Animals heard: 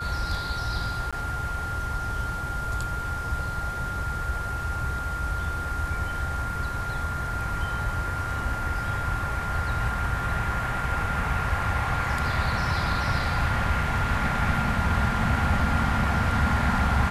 Common Yellowthroat